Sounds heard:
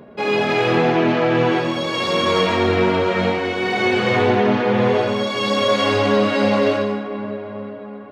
musical instrument, music